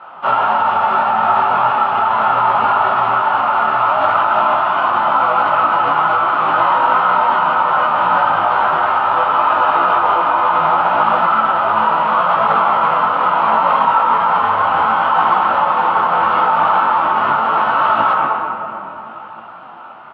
This sample is part of the "Space Machine" sample pack. 2 minutes of pure ambient deep space atmosphere. Space race car with an overheated but musical motor.
drone, experimental, space, soundscape